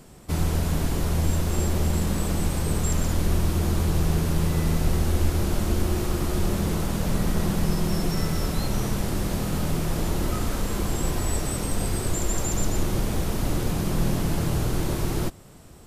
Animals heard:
Black-throated Green Warbler, Golden-crowned Kinglet